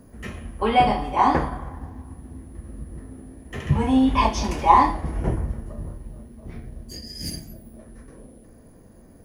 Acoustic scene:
elevator